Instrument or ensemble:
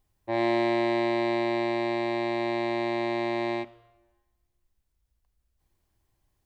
accordion